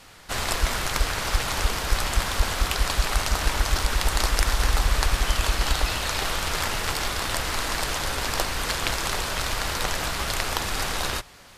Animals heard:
Mourning Warbler